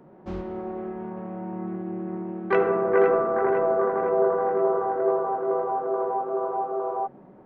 Suspense Episode
Short cinematic soundtrack for your movie.
Suspense, mystery and incomprehensibility.
Sci-fi and post - apocalypse worlds creators - welcome!
tension, cinematic, movie, Suspense, SFX, intro, incomprehensibility, horror, dark, sci-fi, athmosphere, mystery, thriller, soundtrack, Suspenseful